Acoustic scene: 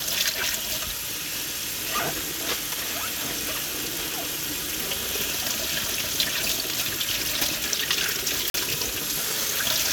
kitchen